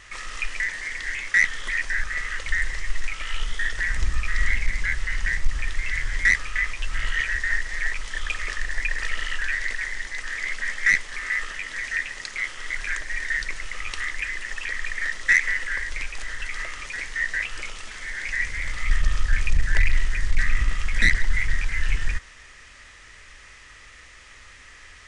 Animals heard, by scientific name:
Boana bischoffi, Scinax perereca, Sphaenorhynchus surdus